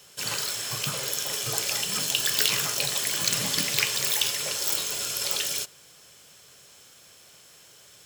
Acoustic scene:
restroom